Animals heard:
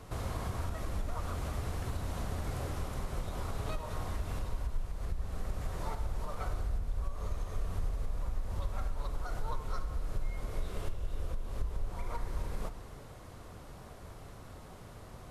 Canada Goose